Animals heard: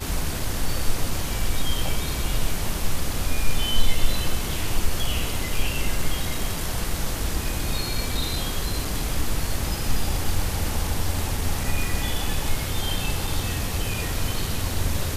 Hermit Thrush, Scarlet Tanager, Yellow-bellied Sapsucker